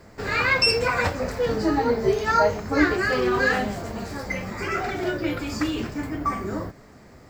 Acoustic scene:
crowded indoor